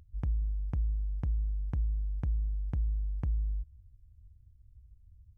homemade beat loop in live 7 using non sample based synth instrument.
4x4, beat, deep, drum, electronic, house, kick, loop, part, synth, techno